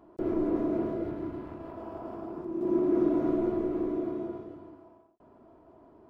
sound-design that results in a dark swelling drone that could be used
to create an octave of various samples; made with Adobe Audition